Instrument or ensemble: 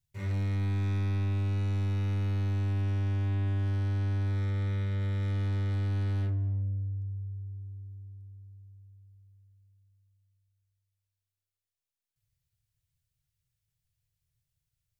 cello